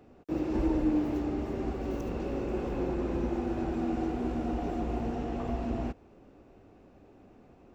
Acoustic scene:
subway